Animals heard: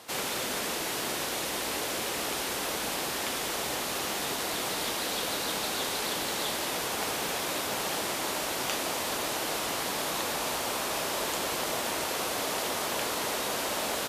Ovenbird